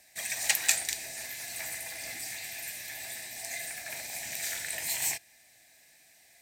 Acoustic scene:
kitchen